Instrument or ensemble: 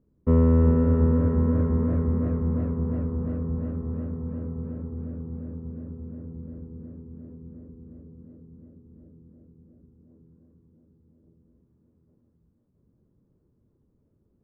harpsichord